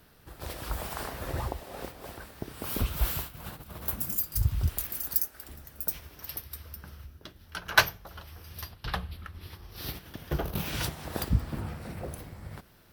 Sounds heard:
door open close, keychain